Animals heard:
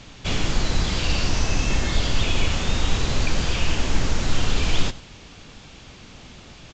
Black-throated Blue Warbler, Eastern Wood pewee, Red-eyed Vireo, Wood Thrush